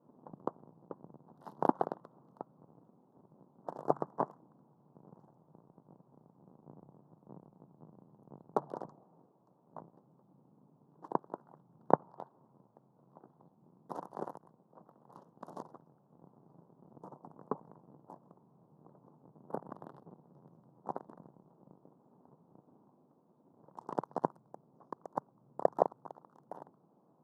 cracking walnuts underfoot
Stepping on walnuts. Tascam dr100 mkiii.
crack, cracking, crunch, crunchy, stepping, walnuts